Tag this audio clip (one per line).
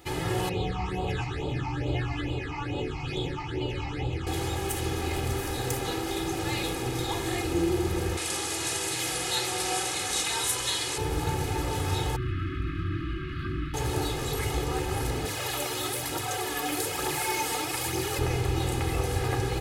atmos
atmospheric
background-sound
city
general-noise
humans
melbourne
people
walking